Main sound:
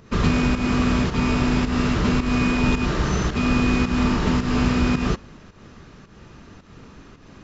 slide rail